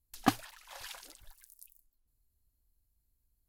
A rock thrown to a lake.
field-recording, lake, plop, splash, water